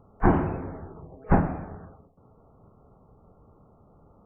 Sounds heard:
explosion